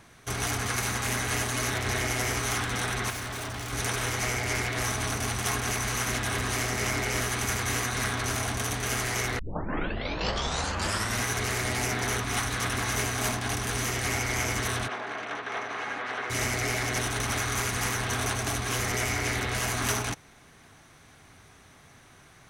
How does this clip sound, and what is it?
machine metal vibrating grinding drilling hole maybe
vibrating, grinding, hole, drilling, machine, metal